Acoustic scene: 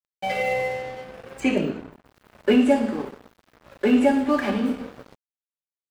subway station